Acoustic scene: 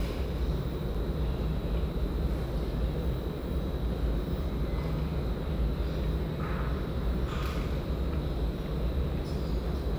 subway station